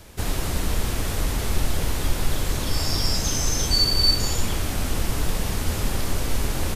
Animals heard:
Black-throated Green Warbler, Blackburnian Warbler, Ovenbird